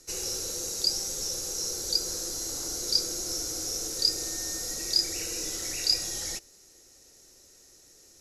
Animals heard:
Buff-breasted Wren, Rufous-fronted Antthrush